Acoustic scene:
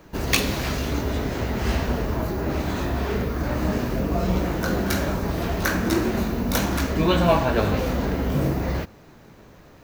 crowded indoor